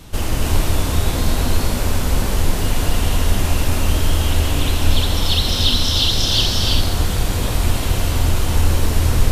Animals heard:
Eastern Wood pewee, Ovenbird, Scarlet Tanager